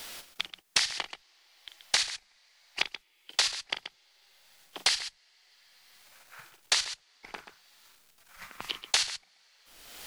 Aerosol Spray.L
The sound of an aerosol bottle being sprayed
sound-effect, Spray, Spritz